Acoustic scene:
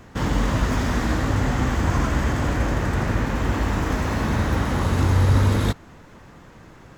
street